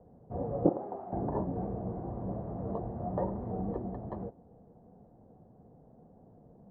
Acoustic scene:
restaurant